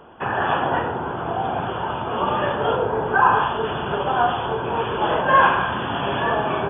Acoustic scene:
residential area